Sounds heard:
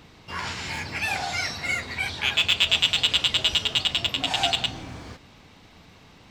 bird, wild animals, animal